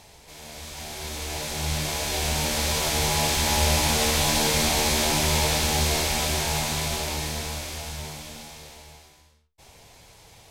Buzzsaw Addiction
Noisy Pad sound, similar to that of a saw.
pad, single-hit, edison